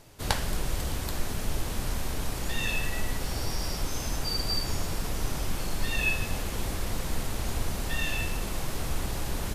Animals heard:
Black-throated Green Warbler, Blue Jay